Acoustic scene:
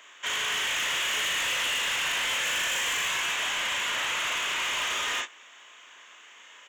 street